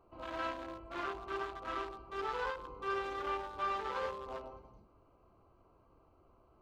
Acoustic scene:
subway station